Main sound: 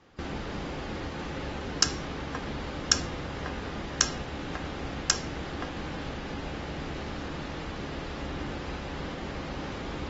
valve